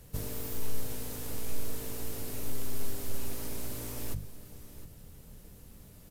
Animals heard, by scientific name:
Poecilimon lodosi